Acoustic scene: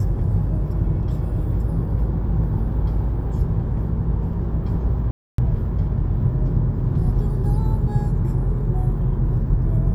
car